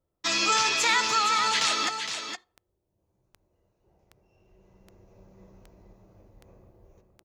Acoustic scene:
elevator